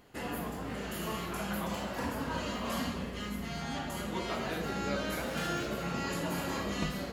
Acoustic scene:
cafe